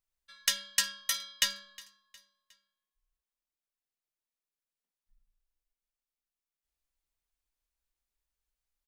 Different hit with metal stick on a steel wheel